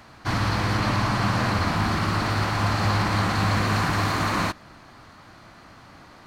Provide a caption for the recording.
front loader truck with container drive by in reverse +pickup trucks follow